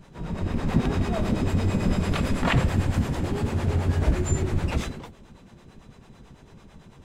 tram arrive
Description: This is the sound of the arrival of the tram recorded in the street around the UPF campus. The background noise it's due to the wind and some people talking. It was recorded at 14:00
Recorded using Zoom H4, normalized and fade-in/fade-out added with Audacity.